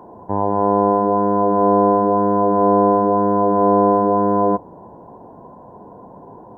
Harmonic(101-1010) withEffects
experimental, sound-art